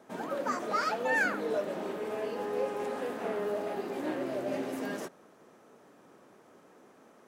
20151207 street.ambiance.02
Lively street ambiance in downtown Seville, people talking in Spanish, some music in background. Soundman OKM mics into Sony PCM M10
ambiance, binaural, city, field-recording, kids, Spain, Spanish, street, talk, voice